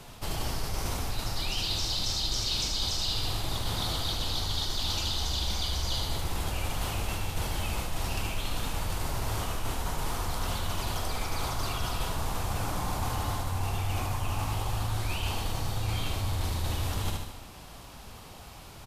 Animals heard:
American Robin, Black-throated Blue Warbler, Great Crested Flycatcher, Ovenbird, Red-eyed Vireo